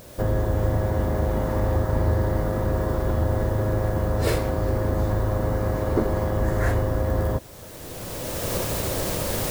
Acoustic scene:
bus